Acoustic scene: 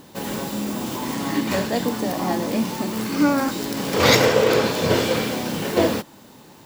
cafe